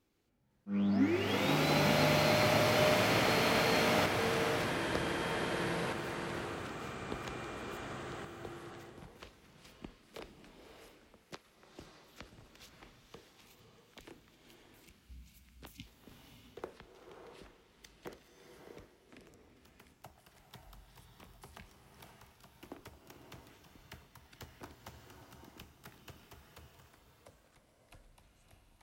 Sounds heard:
footsteps, keyboard typing, vacuum cleaner